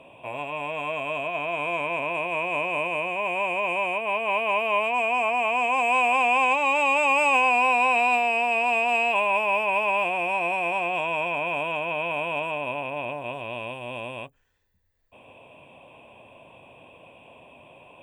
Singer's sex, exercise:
male, scales